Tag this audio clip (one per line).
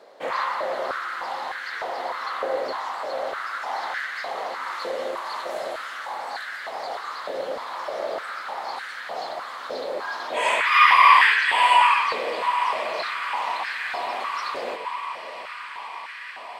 Cock-a-doodle-doo
Mexico
ambiance
cockerel
field-recording
rooster